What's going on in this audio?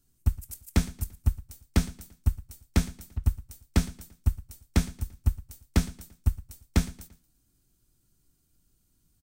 120 disco drum loop
120 bpm disco drum loop
120-bpm, disco, drum-loop